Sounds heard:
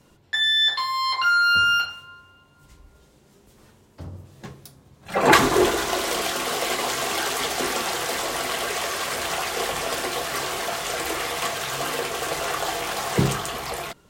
bell ringing, toilet flushing